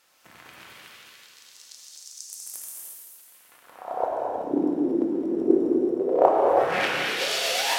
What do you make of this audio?
ESERBEZE Granular scape 39
16.This sample is part of the "ESERBEZE Granular scape pack 3" sample pack. 4 minutes of weird granular space ambiance. Frequency and filter sweeps with some LFO's on them.